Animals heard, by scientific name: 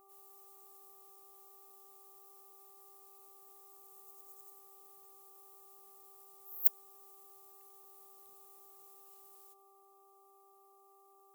Poecilimon affinis